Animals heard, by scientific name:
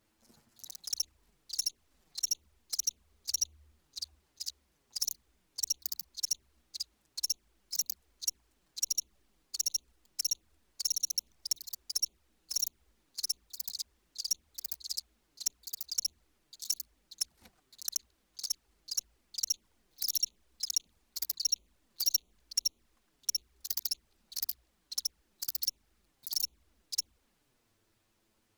Acheta domesticus